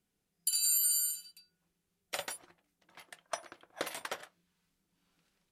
toolbox automobile workshop
workshop, automobile, toolbox